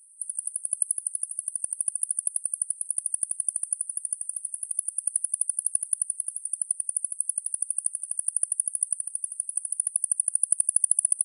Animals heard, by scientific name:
Decticus albifrons